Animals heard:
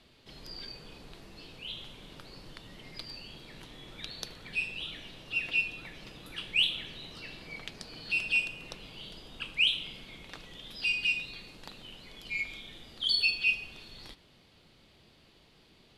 Apapane, Iiwi, Northern Cardinal